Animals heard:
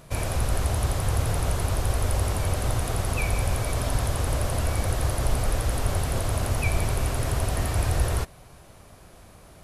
Baltimore Oriole